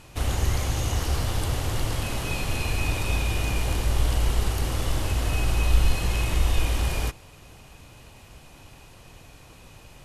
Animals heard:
Tufted Titmouse